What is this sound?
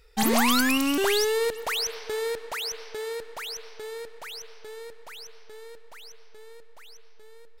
Special Effect Created using Audacity.